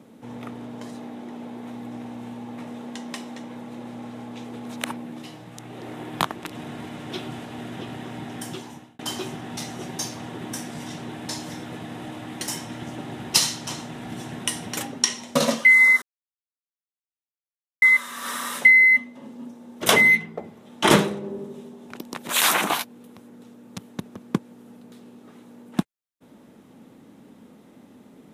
Willis Kitchen Sounds
Noises from the kitchen of an old college house.